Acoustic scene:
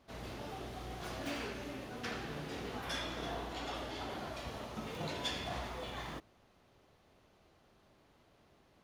restaurant